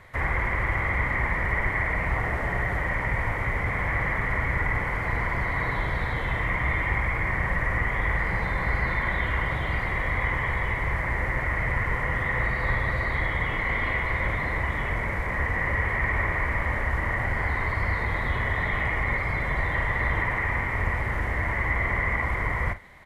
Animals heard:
Veery